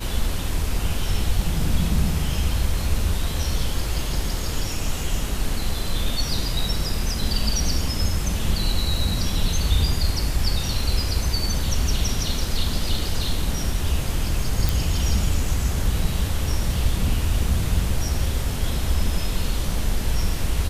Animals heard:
Black-throated Green Warbler, Blackburnian Warbler, Eastern Wood pewee, Ovenbird, Red-eyed Vireo, Winter Wren